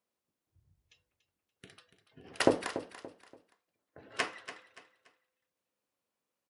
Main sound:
washing machine